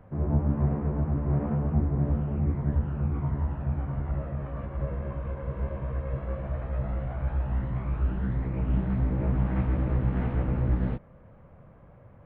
Flanger bomber
Deep sound, make think about flying bomber or spaceship, with flanger effect
machinery, mechanical, science-fiction, soundscape